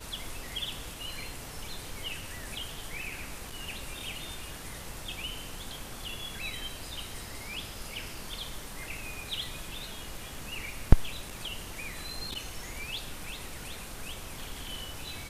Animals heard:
Black-headed Grosbeak, Hermit Thrush